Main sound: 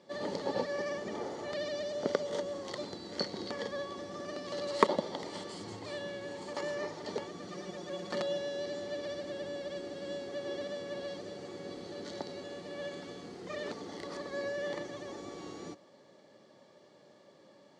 mosquito